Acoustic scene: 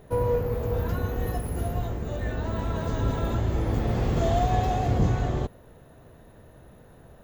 bus